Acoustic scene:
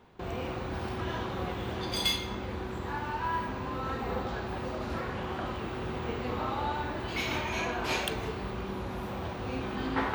restaurant